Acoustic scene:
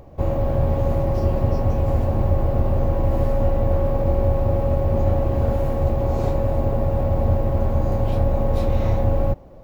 bus